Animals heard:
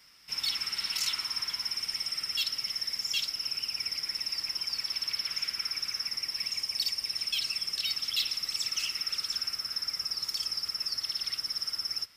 Fork-tailed Drongo